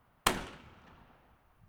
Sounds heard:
fireworks, explosion